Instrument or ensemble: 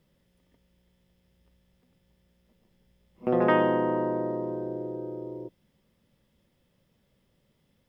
electric guitar